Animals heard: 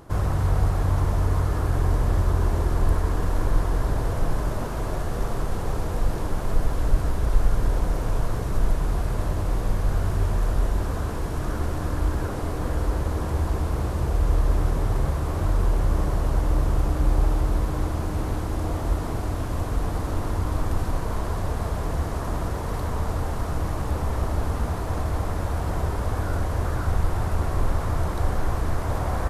American Crow